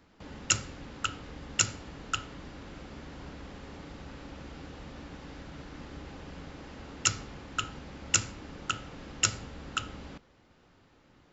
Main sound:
valve